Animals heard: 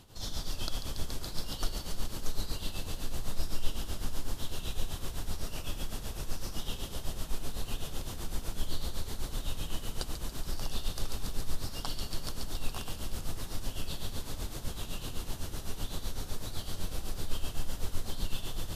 Ovenbird, Red-eyed Vireo